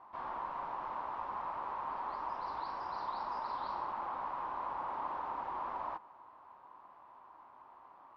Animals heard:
Common Yellowthroat